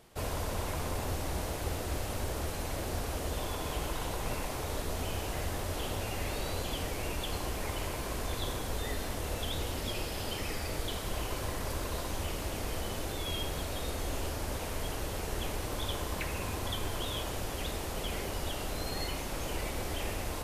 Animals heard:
Black-headed Grosbeak, Hermit Thrush, Orange-crowned Warbler